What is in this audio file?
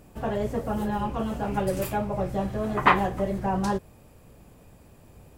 LS 33470-PH-DayOfTheDead
Day of the Dead prayer in Philippines.
In Philippines, for the Day of the Dead, families go to cemetery to pray for their dead people, and to clean the tombs. If the families have saved enough money, tombs are built like houses (with walls and roof).
In this recording, ladies are praying and chanting for their ancester, while men are cleaning the tomb. In the background you can hear some sounds from the surrounding, including the traffic from the small road passing along the cemetery.
Recorded in November 2016, with an Olympus LS-3 (internal microphones, TRESMIC ON).
High-pass filter 160Hz -6dB/oct applied in Audacity.
prayer, ambience, chanting, catholic, atmosphere, field-recording, ladies, Day-of-the-Dead, praying, voices, soundscape, women, Philippines